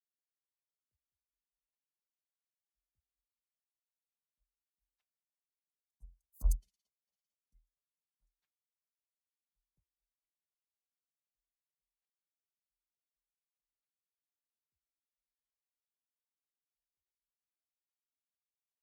Alien Dream
effect, weird, cosmos, spaceship, groovy, music, dream, strange, edm, laser, ambient